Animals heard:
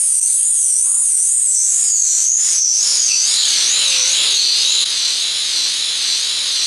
Buff-throated Saltator, Gray-fronted Dove, Plumbeous Antbird